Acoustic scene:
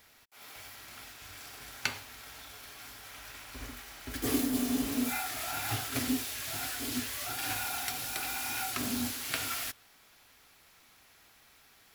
kitchen